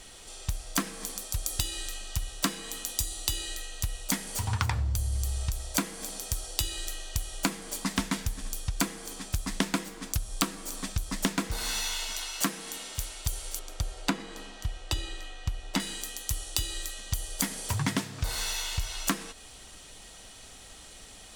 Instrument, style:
drum kit, blues